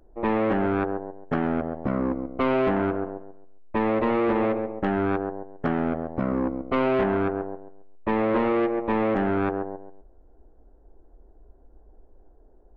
fingerbass loop simple 111bpm
why does this remind me of gary numan?
bass, bass-loop, bassloop, distorted